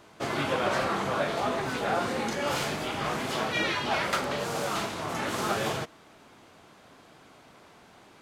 Thailand Chiang Mai chinese restaurant big busy crowd tourists and locals lively walla and kitchen wok sounds bg